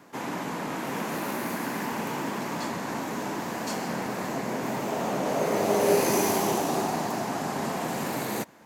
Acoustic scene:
street